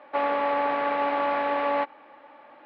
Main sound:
fan